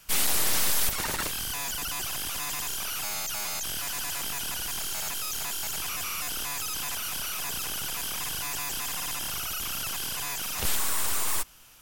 Raw import of a non-audio binary file made with Audacity in Ubuntu Studio
raw, noise, digital, distortion, glitches, computer, random, data, electronic, harsh